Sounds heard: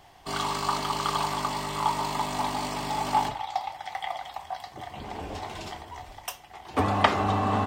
coffee machine, wardrobe drawer open close